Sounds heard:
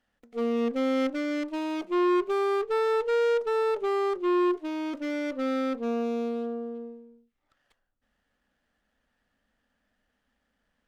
wind instrument and woodwind instrument, musical instrument, music